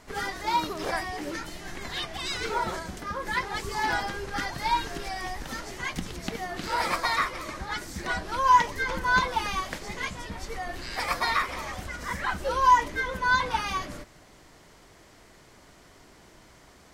stereo recording of schoolchildren leaving school for the afternoon break.location Annen, the Netherlands
children, running, school, schoolyard, footsteps